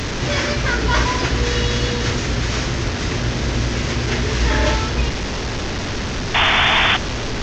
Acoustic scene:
restaurant